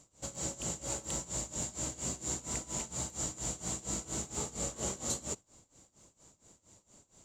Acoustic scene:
cafe